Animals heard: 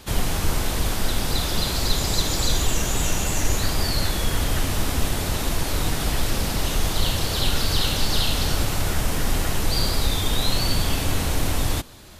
Black-and-white Warbler, Black-throated Blue Warbler, Eastern Wood pewee, Ovenbird, Veery